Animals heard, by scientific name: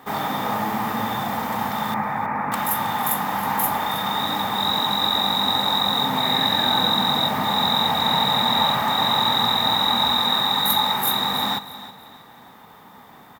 Antaxius difformis